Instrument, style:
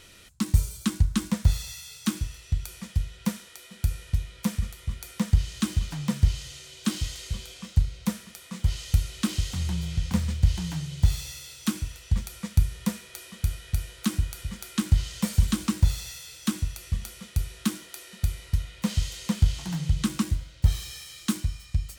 drum kit, funk